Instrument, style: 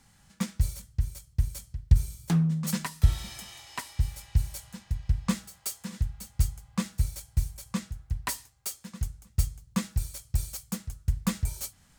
drum kit, funk